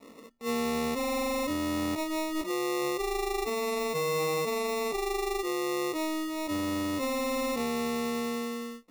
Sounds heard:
wind instrument and woodwind instrument, musical instrument, music